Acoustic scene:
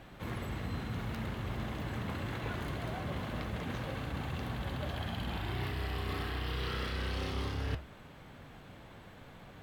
residential area